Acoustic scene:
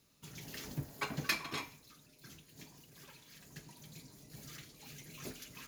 kitchen